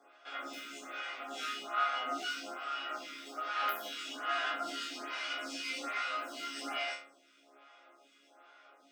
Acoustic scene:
cafe